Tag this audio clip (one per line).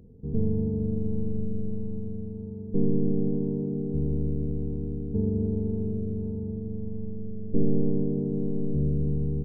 soundscape
dark
electric-piano
ambient
deep
musical
bass